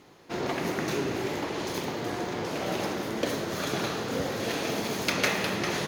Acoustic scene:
subway station